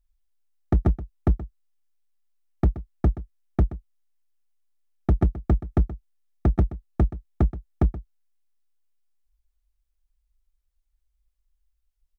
Trap Kick, 110 BPM
Kick, Trap, Hard